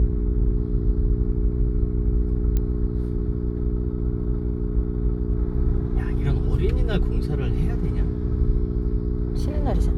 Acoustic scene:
car